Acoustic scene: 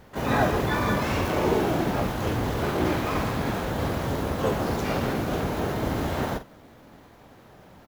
park